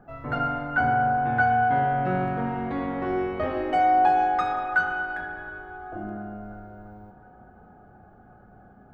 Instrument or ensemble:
solo piano